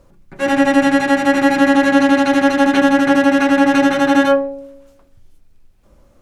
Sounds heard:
bowed string instrument, musical instrument, music